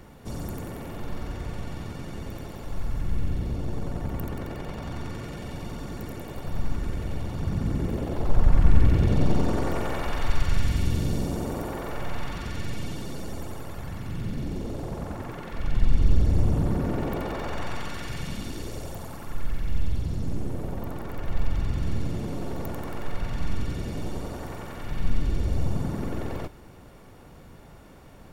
Noise Garden 25
1.This sample is part of the "Noise Garden" sample pack. 2 minutes of pure ambient droning noisescape. Strange weird noises and sweeps.
drone, effect, electronic, noise, reaktor, soundscape